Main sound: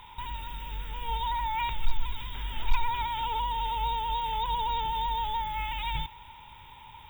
mosquito